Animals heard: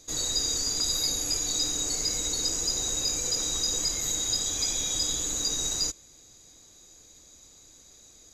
Hauxwell's Thrush